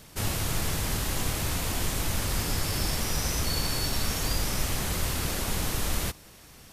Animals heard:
Black-throated Green Warbler